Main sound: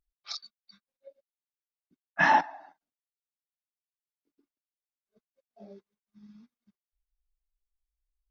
cough